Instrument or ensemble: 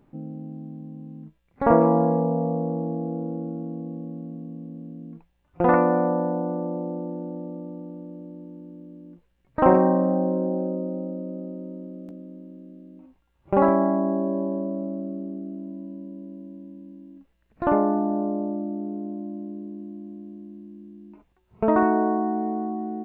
electric guitar